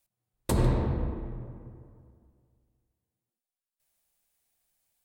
S Spotlight Off
large spotlight turning on
turning, spotlight, large